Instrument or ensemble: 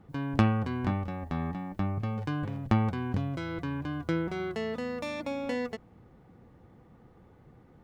acoustic guitar